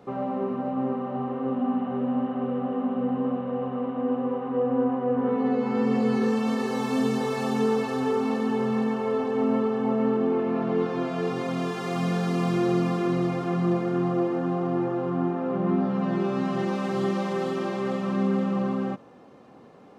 This is is a track with nice sound. It can be perfectly used in cinematic projects. Warm and sad pad.
Music & Project Files: DOWNLOAD
Regards, Andrew.
melodic, space